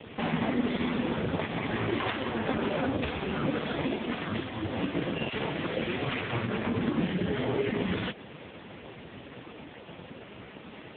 Fastfood Restaurant in Vienna, Austria
People in a crouded fastfood restaurant. Indestinguishable voices, loud ambience, no background music. XY recording with Tascam DAT 1998
Loud, Fastfood, Ambiance, Public, Voices, Field-Recording, Restaurant, People, Atmosphere